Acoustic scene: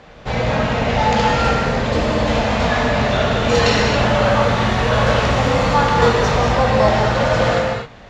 crowded indoor